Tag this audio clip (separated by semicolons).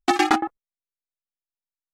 game; gameaudio; indiegame; sfx; Soundeffects